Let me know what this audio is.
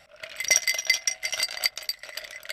Ice Faling into Glass SFX
Ice cubes falling into a glass.